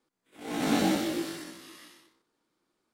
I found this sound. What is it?
Transformer Buzzing Noise
Here is a pretty awesome sound I created by adding alittle things here and there to a sound made by "f4ngy", it reminds me of the movie transformers a bit.
Here's a link to the original sound that made this all possible: